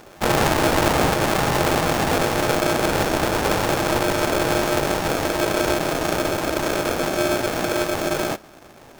Helicopter outside on the balcony recorded with laptop and USB microphone in the bedroom.
bedroom, noises, foley